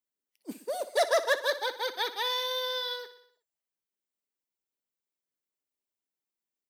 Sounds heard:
laughter, human voice